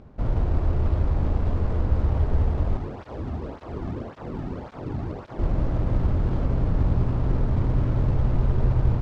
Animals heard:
Black-throated Green Warbler, Red-eyed Vireo